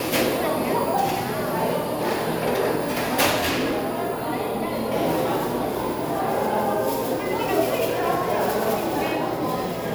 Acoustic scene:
cafe